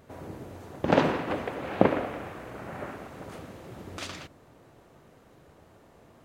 New Year Eve Fireworks 2012/2013 in Herzogenbuchsee (Switzerland). Recorded with my Zoom H2n in MS!
2013, Firework, H2n, new, year, Zoom